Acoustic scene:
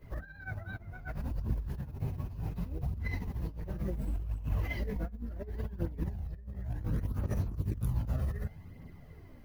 park